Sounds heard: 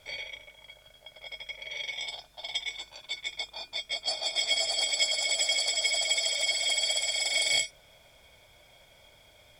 coin (dropping), domestic sounds and home sounds